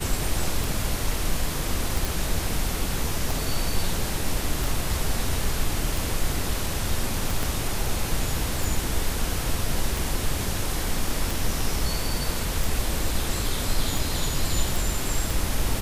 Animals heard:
Black-and-white Warbler, Black-throated Green Warbler, Golden-crowned Kinglet, Ovenbird